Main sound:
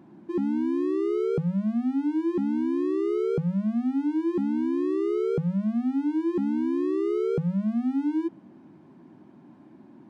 alarm